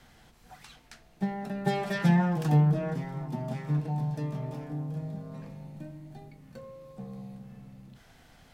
Young Moroccan musician tuning her ud before rehearsal (French Institute, Fez).
Zoom H2
16 bit / 44.100 kHz (stereo)
Fez, Morocco - february 2010